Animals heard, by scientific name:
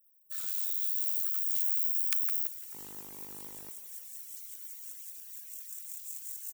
Roeseliana roeselii